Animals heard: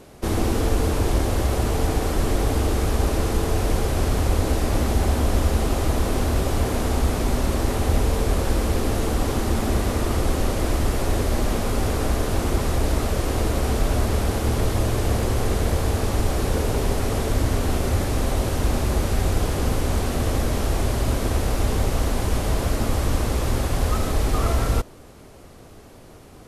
Canada Goose